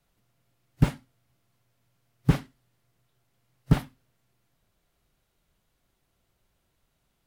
Boxing - Sounds of Block
Sound of block in boxing in several different dynamics.
Thanks a lot and have fun!
Block, Boxing, effect, fight, fighting, fist, fists, gloves, h1, man, mono, punch, SFX, sound, soundeffect, sport, woman, zoom